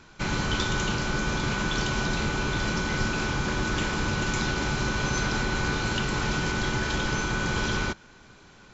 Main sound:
pump